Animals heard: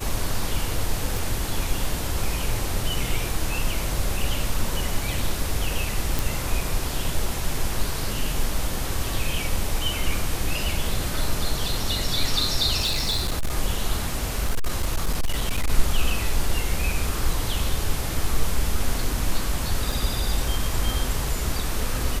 American Robin, Ovenbird, Red-eyed Vireo, Song Sparrow